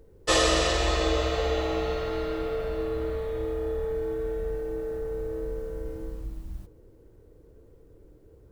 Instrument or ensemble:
clash cymbals